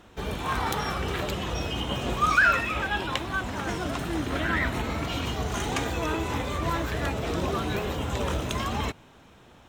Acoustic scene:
park